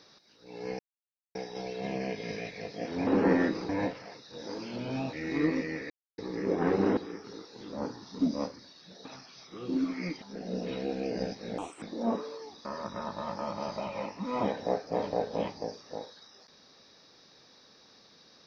a group of hippos is grunting in Kafue River in Zambia. recorded in the morning on safari